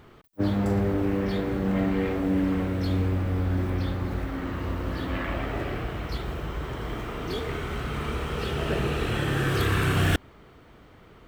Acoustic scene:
residential area